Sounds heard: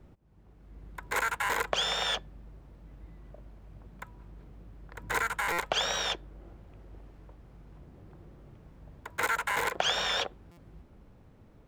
camera, mechanisms